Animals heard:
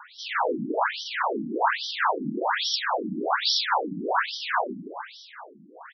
Ovenbird, Red-eyed Vireo